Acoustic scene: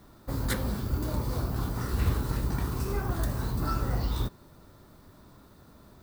residential area